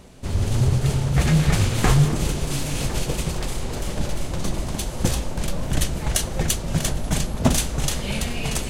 Recording of a short walk through the Schiphol airport travellators. You can also hear rolling suitcases and a particular "end of the belt" warning, I guess it says "watch your step", but I wouldn't swear it. M-Audio Microtrack with it's own mic.
airport, ambience, automatic-walkways, field-recording, loudspeakers, waring, wheel-suitcase